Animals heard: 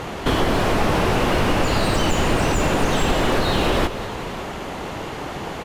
Blackburnian Warbler, Blue-headed Vireo, Northern Flicker, Red-eyed Vireo